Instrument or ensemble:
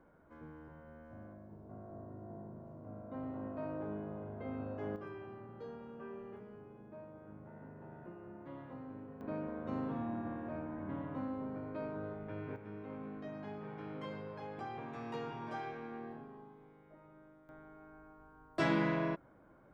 solo piano